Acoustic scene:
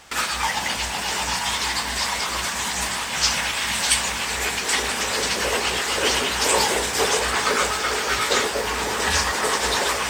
restroom